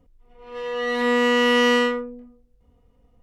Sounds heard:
bowed string instrument, musical instrument, music